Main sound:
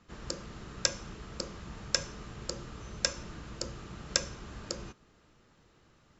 valve